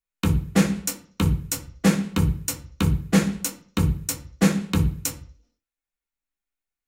Drum loop made in LMMS. 140 BPM. Sounds kinda like "This is How We Do It" lol. Do whatever you like with it and make it amazing!